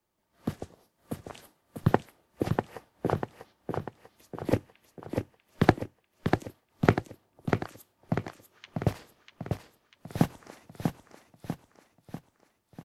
Realistic Footsteps
heres some generic footstep sounds i recorded, enjoy guys
recorded with Sony HDR PJ260V then edited using Audacity
steps, step, floor, field-recording, walk, footstep, ground, feet, walking, shoe, shoes, footsteps, sound, foley, foot